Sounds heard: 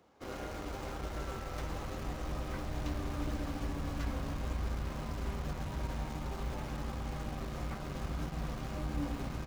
engine